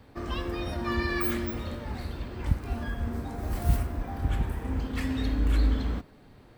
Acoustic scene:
park